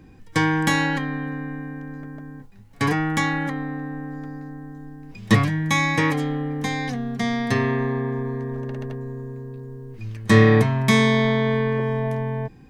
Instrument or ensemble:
acoustic guitar